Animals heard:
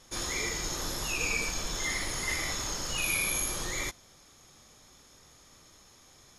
Amazonian Motmot, Hauxwell's Thrush